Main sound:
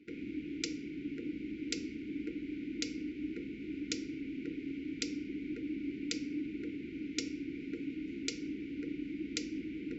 valve